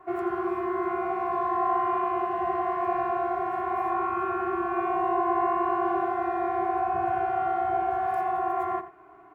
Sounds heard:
siren, alarm